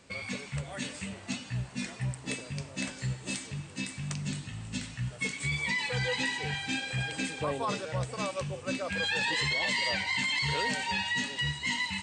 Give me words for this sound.
Man plays a song on a leaf from a nearby bush
Recorded at a Romanian Spring Festival in Lilburn, Georgia.
stage, performance, field, recording, romanian, live, festival, music